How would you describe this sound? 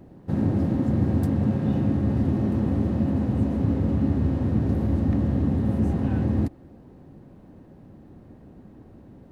aviao decolagem
recorded inside a plane on takeoff (v2)